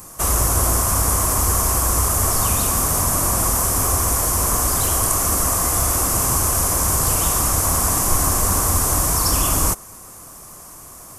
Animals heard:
Red-eyed Vireo